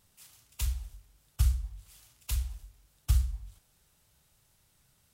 Sonido de pasos de criatura grande